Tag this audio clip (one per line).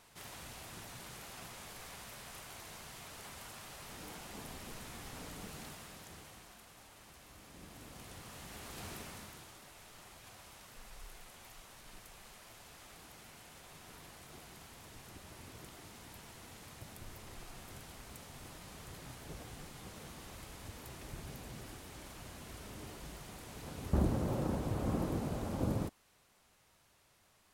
film
thunderstorm
Regen
rainstorm
field-recording
Summerstorm
Donner
thunder
noir
rain
Sommergewitter
normal